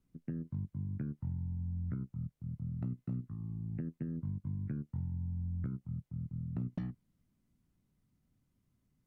Simple Bass guitar riff.
bass, guitar, riff